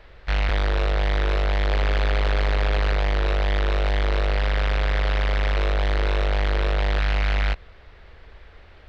This sample was created using a Moog Sub Phatty and recorded into Ableton Live. The root is F and any harmonic variation in pitch was in the key of F minor. Enjoy!
phatty, sound